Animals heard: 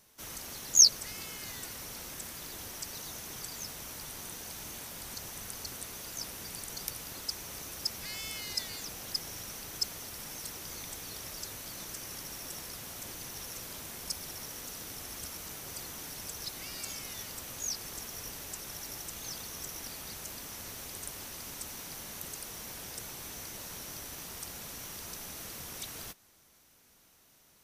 Hadada Ibis, Western Yellow Wagtail